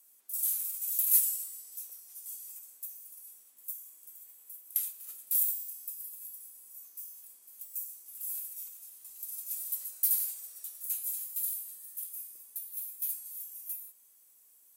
metallic coathook
Note: It sounds far better after being downloaded because it has pretty nice overtones
This shit is meant to tickle your brain :> enjoy